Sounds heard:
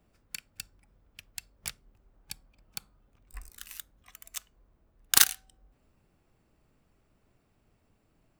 camera, mechanisms